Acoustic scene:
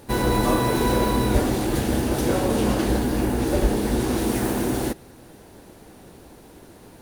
cafe